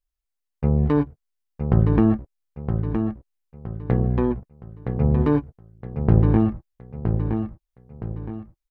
and create your own disco bass loop
Cut and glue :-)
Tones : B , D , A